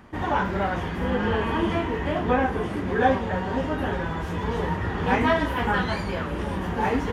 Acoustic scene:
restaurant